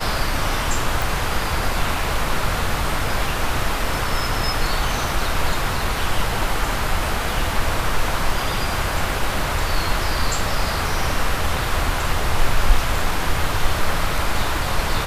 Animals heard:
Black-throated Blue Warbler, Black-throated Green Warbler, Ovenbird